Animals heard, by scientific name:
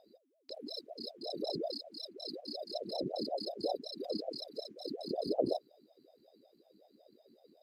Gryllus campestris